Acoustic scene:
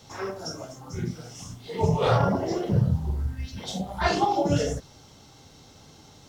crowded indoor